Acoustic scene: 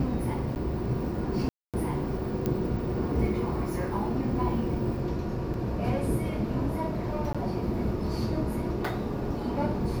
subway